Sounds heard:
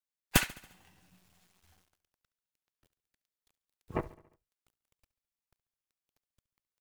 fire